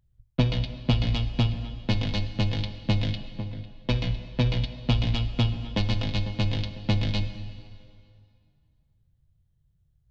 bass f e dd 120bpm delay-02
effect, synth, loop, dub-step, electronic, bass, dance, rave, electro, techno, compressed, trance, house, distorted, club, fx